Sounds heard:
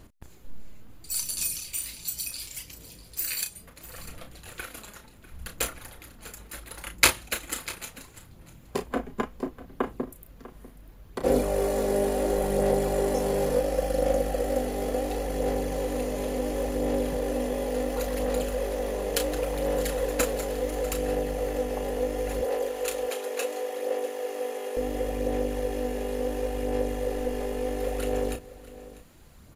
coffee machine, keyboard typing, keychain